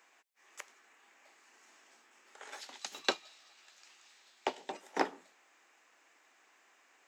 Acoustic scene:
kitchen